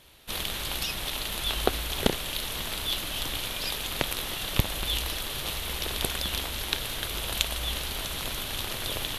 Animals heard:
Hawaii Amakihi